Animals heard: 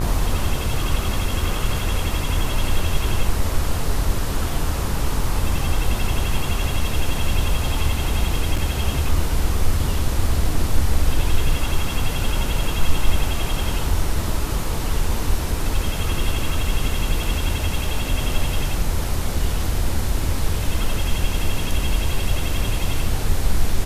Red-breasted Nuthatch